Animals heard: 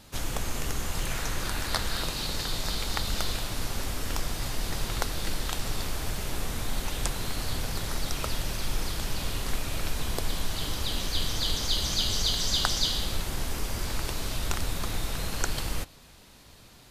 Black-and-white Warbler, Black-throated Blue Warbler, Ovenbird, Red-eyed Vireo